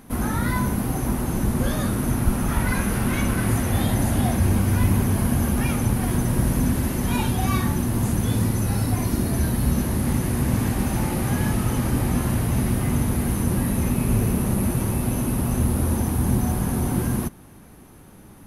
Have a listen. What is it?
raw weirdbirdnoise
Raw unedited recording of weird bird recorded with DS-40.